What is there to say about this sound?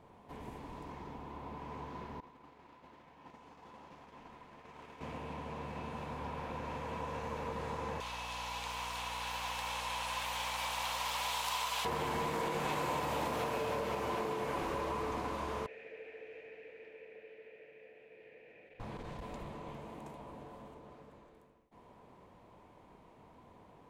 Truck-Uphill
Truck driving uphill.
Stereo recorded with Zoom H6.
Edited with Audacity.
I would love to hear your feedback and critique.
Countryside, engine, Passing, Road, Transport, Truck